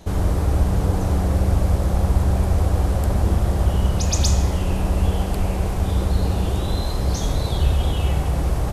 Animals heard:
Veery, Wood Thrush